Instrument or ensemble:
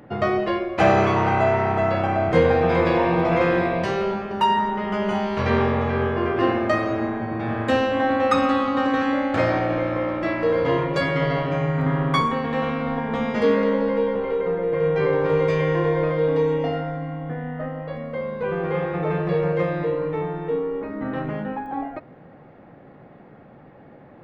solo piano